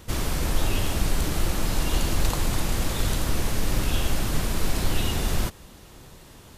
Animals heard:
Red-eyed Vireo